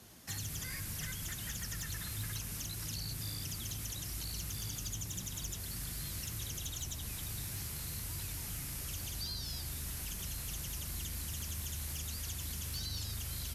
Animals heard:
Erckel's Francolin, Eurasian Skylark, Hawaii Amakihi, Warbling White-eye